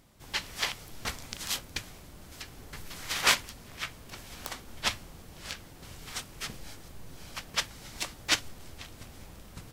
Shuffling on concrete: slippers. Recorded with a ZOOM H2 in a basement of a house, normalized with Audacity.